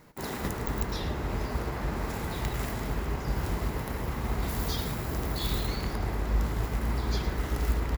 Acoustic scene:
park